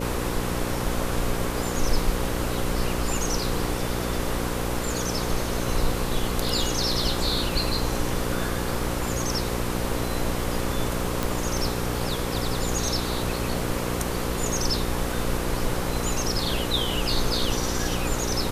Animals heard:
Fox Sparrow, Mountain Chickadee, Mountain Quail